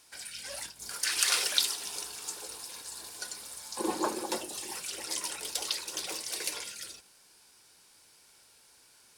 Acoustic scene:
kitchen